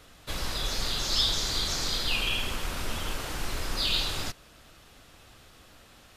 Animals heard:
Ovenbird, Red-eyed Vireo